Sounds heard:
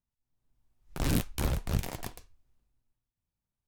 tearing